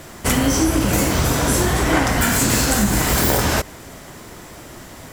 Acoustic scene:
restaurant